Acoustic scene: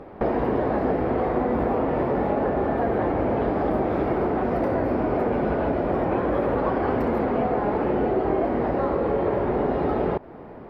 crowded indoor